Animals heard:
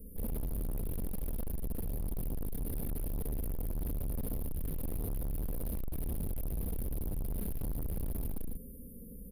Red-breasted Nuthatch